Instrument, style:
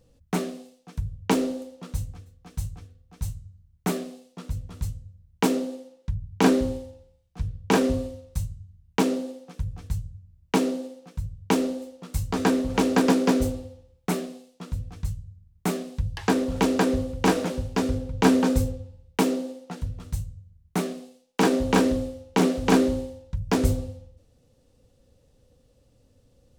drum kit, hiphop